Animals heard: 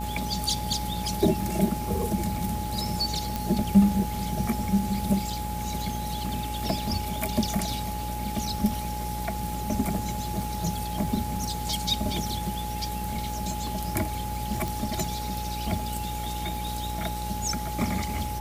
Chestnut Weaver, Gabar Goshawk